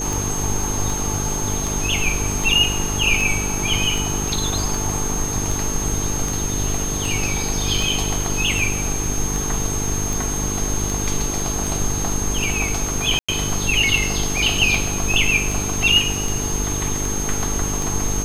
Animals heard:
American Robin, Ovenbird, Yellow-bellied Sapsucker, Yellow-rumped Warbler